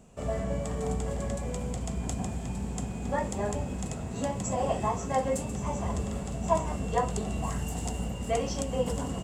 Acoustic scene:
subway